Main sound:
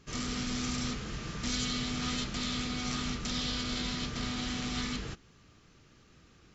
slide rail